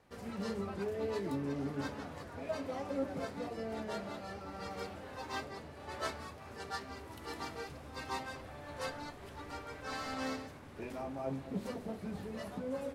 Sao Paulo Liberdade Forro 2014 10 12
Accordion player on a sidewalk of the Japanese quarter Liberdade, Sao Paulo, Brazil. He plays and sings a popular tune of the interior region of north-eastern Brazil, the so-called sertão, using a sound system with a strong echo effect. In the background one can hear the traffic sound of a big city, pedestrians walking by and talking.
xaxado, traffic, streetmusic, brasil, Sao-Paulo, forro, arrasta-pe, sanfona, nordeste, brazil, liberdade, city, people, town, street, accordion, field-recording, baiao, sidewalk, xote